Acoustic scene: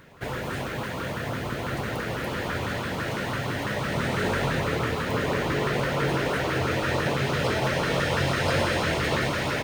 residential area